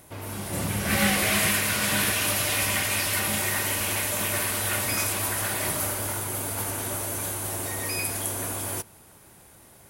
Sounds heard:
microwave, running water, toilet flushing